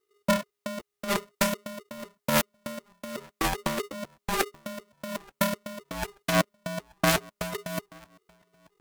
MS Gate low
Synthie loop constructed with Korg MS 2000
2000, key, keyboard, korg, loop, ms, sample, sequence, synth, synthie